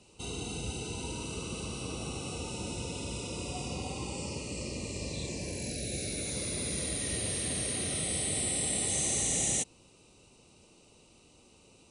the sample is created out of an image from a place in vienna
image, Thalamus-Lab, synthesized, processed